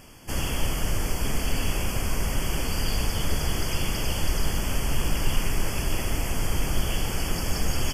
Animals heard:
Blackburnian Warbler, Eastern Wood pewee, Ovenbird, Red-eyed Vireo